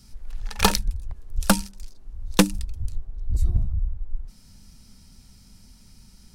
A plastic bottle is hit against a rock.